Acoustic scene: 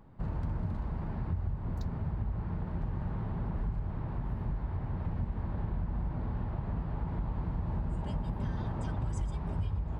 car